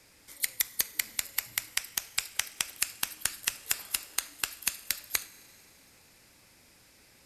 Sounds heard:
scissors, domestic sounds and home sounds